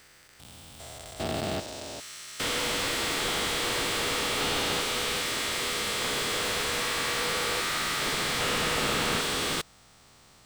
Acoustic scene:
restroom